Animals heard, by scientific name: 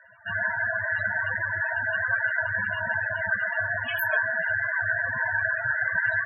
Leptophyes albovittata